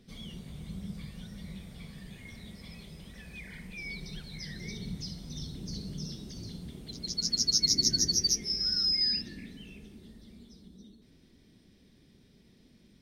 Yellowhammer (Emberiza citrinella) singing it's hammering song on a willow tree near in bush land near a lake north of Cologne. Marantz PMD671, Vivanco EM35 on parabolic shield.
spring, Emberiza-citrinella, birdsong, yellowhammer